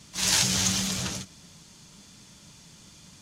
Sonido realizado para el final de la materia Audio 1, creado con foley, editado con reaper y grabado con Lg Magna c90